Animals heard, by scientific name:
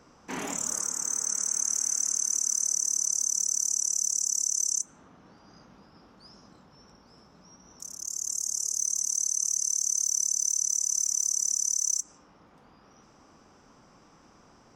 Tettigonia cantans